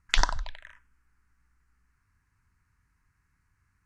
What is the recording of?
Shaking a spray paint can once